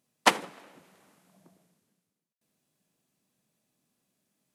Burning arrow 02
Recording of a fire arrow being shot.
Fire-arrow, archery, burning-arrow, field-recording